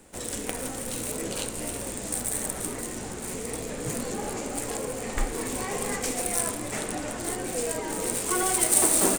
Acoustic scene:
crowded indoor